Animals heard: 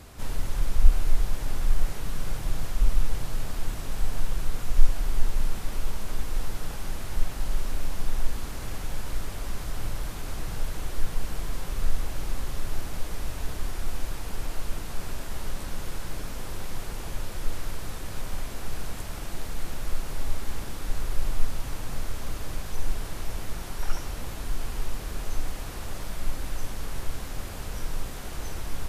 Red Squirrel